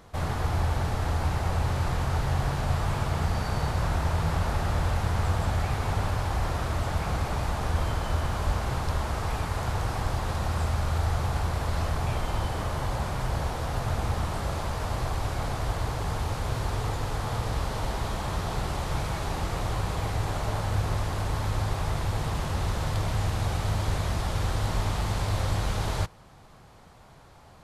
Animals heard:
Red-winged Blackbird